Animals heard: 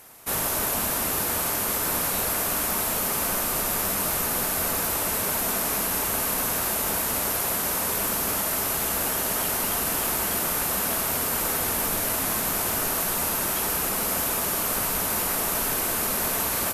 Rock Wren